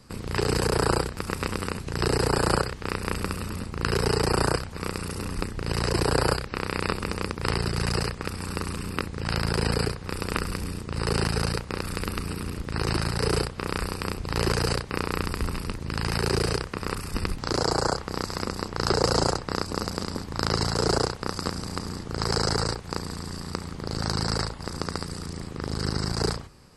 cat.loud.purring
Cat purring loud until she falls asleep. Recorded with Olympus DS40
kitteh, purr, kitty, purring, loud, cat